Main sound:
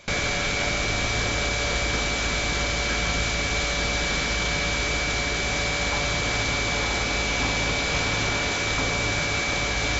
pump